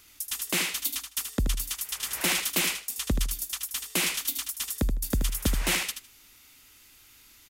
dubsteploop 140BPM 4
snare, kick, shaker, hat, drum, hi, loop, drumstep, dubstep